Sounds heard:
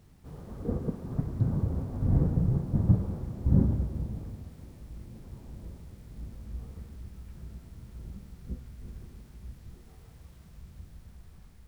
thunder, thunderstorm